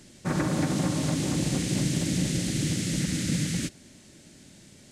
trueno y lluvia
starting burst into a spin, filters and sound plugins, resulted in this strange sound of rain
rain, artificial, thunder